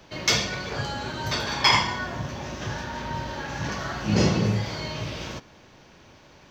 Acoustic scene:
crowded indoor